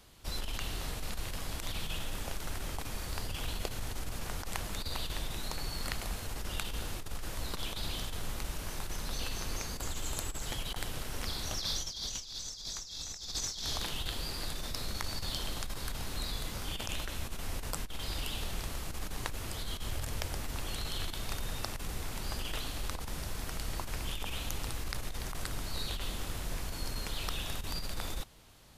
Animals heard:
Black-capped Chickadee, Blackburnian Warbler, Eastern Wood pewee, Ovenbird, Red-eyed Vireo